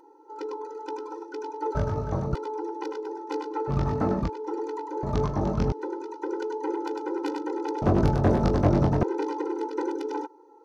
Stress. Your pulse is rising.
Modified 15" drum and modified drumsticks. Capacitance mic. Creative Soundblast PCI Platinum.